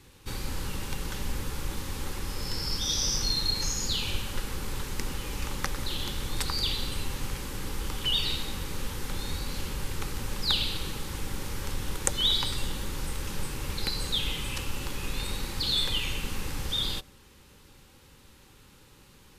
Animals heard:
Black-throated Green Warbler, Blue-headed Vireo, Hermit Thrush